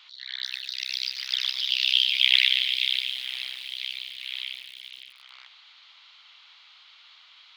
alien bug sound
alien, synth, insect, fx, bug